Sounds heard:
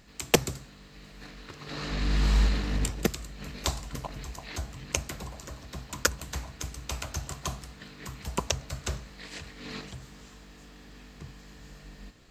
keyboard typing